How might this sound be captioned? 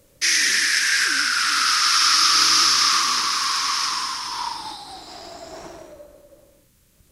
Woosh3 Dn 5b 135bpm
Downwards woosh
5 bars @ 135bpm
beatbox, creative, dare-19, loop